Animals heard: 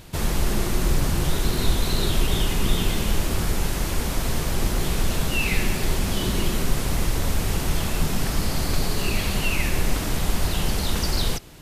Ovenbird, Pine Warbler, Veery